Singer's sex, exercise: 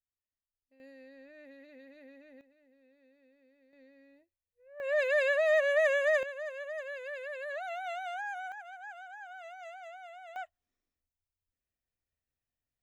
female, long tones